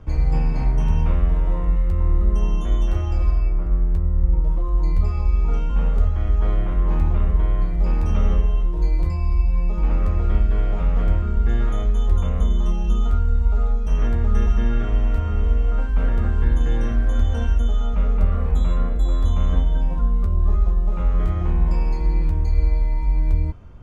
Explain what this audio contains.
Gahcomojo Rising Loop
backing, bass, guitar, loop, music, synth